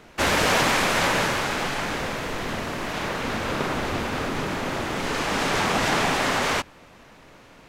Audio captured on the island of Superagui, coast of the state of Paraná, southern region of Brazil, in March 17, 2018 at night, with Zoom H6 recorder.
Small waves. Light wind.
beach, coast, ocean, sea, seaside, surf, waves